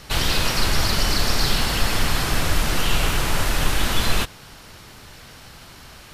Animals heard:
Ovenbird, Pine Warbler, Red-eyed Vireo